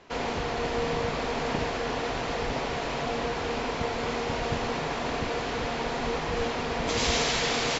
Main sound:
fan